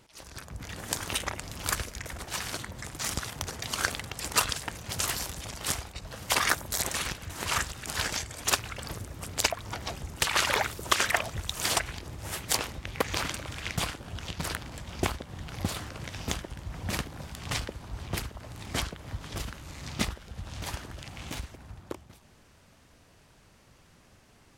Footsteps Walking Boot Mud to Puddle to Gravel
A selection of short walking boot sounds. Recorded with a Sennheiser MKH416 Shotgun microphone.
footsteps, squelch, mud, foley, wet, puddle, walking, boots, outdoors, sfx, walkingboots